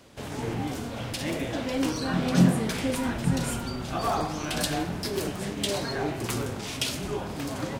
crowd ext light students on covered concrete path of university campus could be courtyard boomy voices echo scratchy steps kinda too close for ambience Mbale, Uganda, Africa 2016
Africa, campus, courtyard, crowd, ext, light, students, Uganda